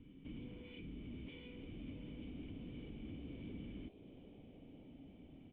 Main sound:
slide rail